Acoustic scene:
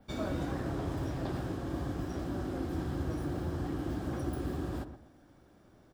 subway